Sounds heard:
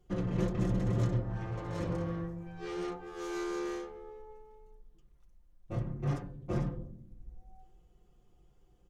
squeak